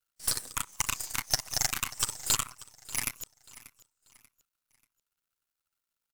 processed glass sound
glass, processed, sound-design